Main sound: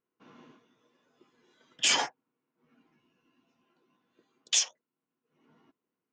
sneeze